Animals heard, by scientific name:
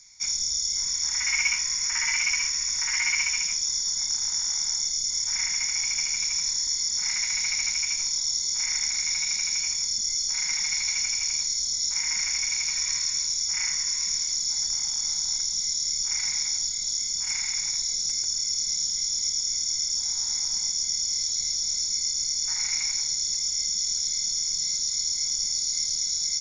Boana albopunctata